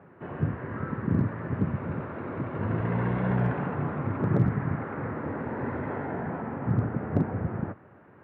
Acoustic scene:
street